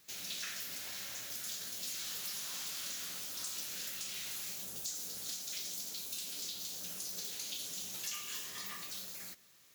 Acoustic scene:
restroom